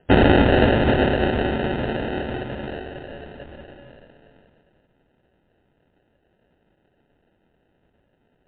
SkibaCustomHiHats1145Top1215BottomFootSplash
Sampled from custom-made 13.5 inch HiHat cymbals created by master cymbal smith Mike Skiba. The top cymbal weighs in at 1145 grams with the bottom weighing 1215 grams.This is a "foot splash" sound created by briefly closing and clashing the cymbals with the foot pedal, then allowing them to spring apart.
cymbal, skiba